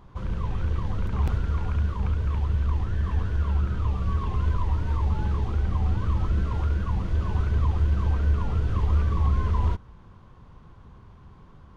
The sound of two units running emergency approaching